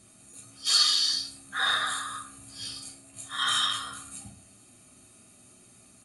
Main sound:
sniff